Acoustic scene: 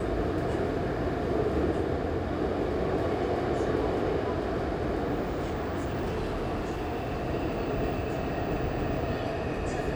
subway